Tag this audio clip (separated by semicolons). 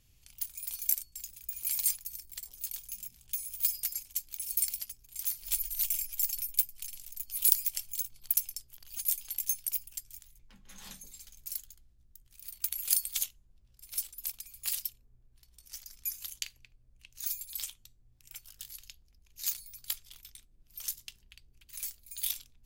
keys; different